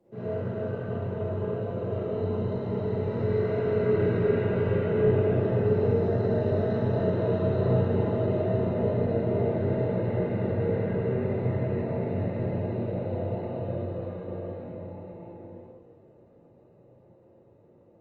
A snippet of vocal convolved with weird flowing granular sounds.